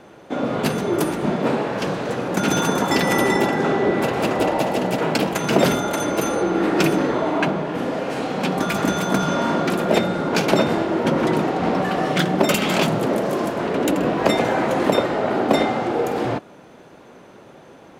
MM Project -10 Pinball
Musée Mécanique recording project - 10 Pinball
Pinball machines;
Fun Land from Gottlieb, 1968
Sing Along from Gottlieb, 1967
Olympics from Gottlieb, 1962
ball, Fun-Land, Gottlieb, machine, vintage, score, historic, silver, bumper, San-Francisco, Musee-Mecanique, arcade, Sing-Along, field-recording, old, Olympics, flipper, amusement, tilt, Fishermans